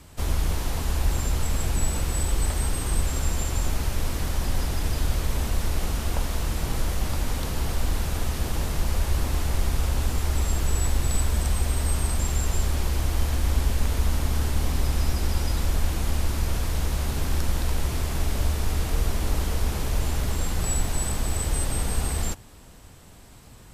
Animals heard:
Golden-crowned Kinglet, Yellow-rumped Warbler